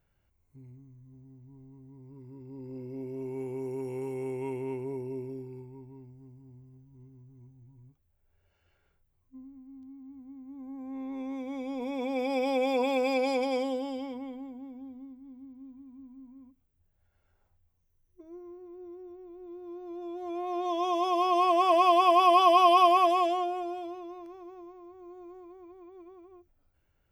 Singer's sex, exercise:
male, long tones